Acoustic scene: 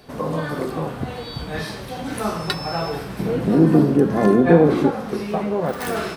crowded indoor